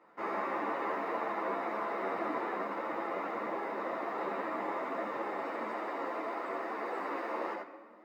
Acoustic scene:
street